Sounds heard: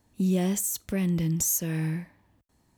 female speech and woman speaking, speech, human voice